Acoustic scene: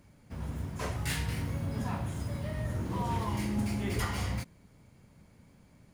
restaurant